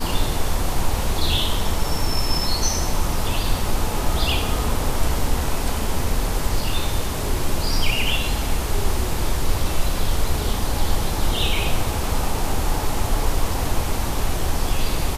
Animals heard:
Black-throated Green Warbler, Ovenbird, Red-eyed Vireo